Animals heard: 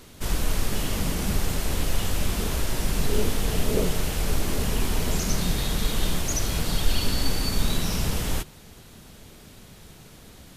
Black-capped Chickadee, Black-throated Green Warbler, Red-eyed Vireo